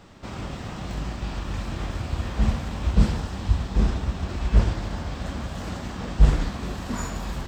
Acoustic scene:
residential area